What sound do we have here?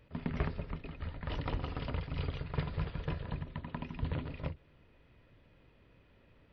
Hitting Stairs Suitcase 02
long version of dragging the suitcase. Can be used for animation, movie or anything related to suitcases or dragging stuff.
Thank you for the effort.
metal, hit, hitting, case, stair, dragging, metallic, effect, stairs, drag, suitcase